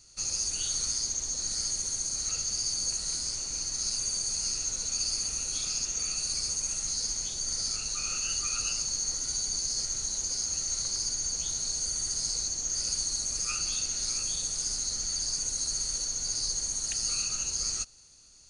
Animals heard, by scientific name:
Adenomera marmorata, Boana faber